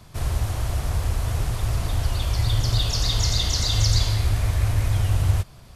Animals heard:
Ovenbird